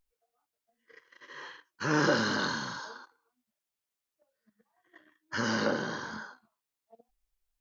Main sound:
sigh